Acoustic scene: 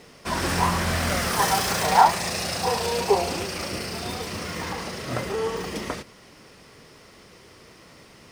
residential area